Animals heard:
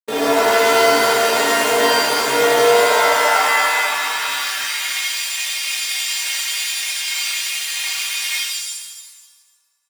Black-capped Chickadee